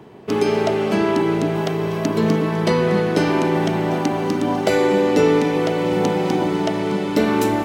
Space Syndrome
A short, funny and weird musical theme, hope you can make use of it :)
cartoon, film, funny, game, loop, movie, music, soundtrack